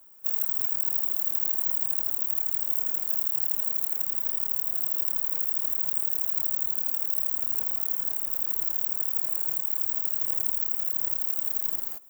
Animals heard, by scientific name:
Conocephalus fuscus